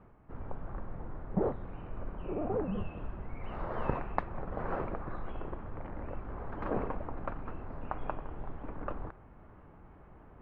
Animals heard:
Red-eyed Vireo, Scarlet Tanager